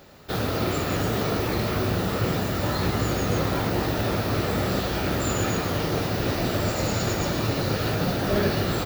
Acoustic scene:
park